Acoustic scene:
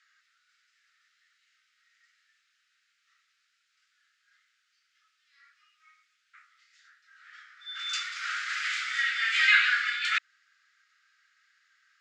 elevator